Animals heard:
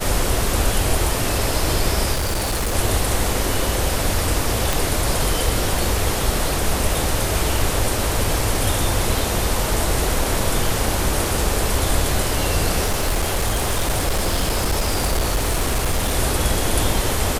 Orange-crowned Warbler